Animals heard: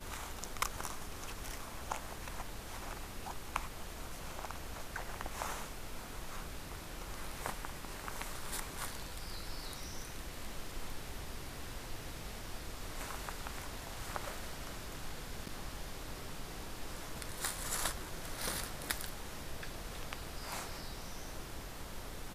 Black-throated Blue Warbler